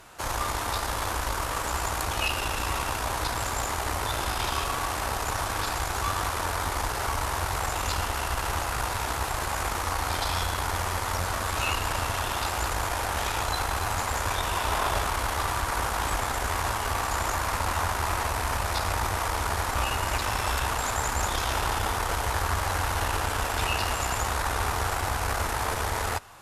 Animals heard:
Black-capped Chickadee, Common Grackle